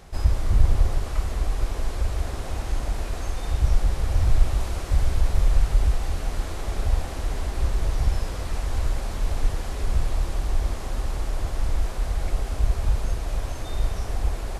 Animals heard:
Red-winged Blackbird, Song Sparrow